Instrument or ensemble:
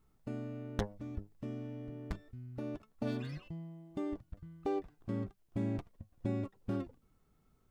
acoustic guitar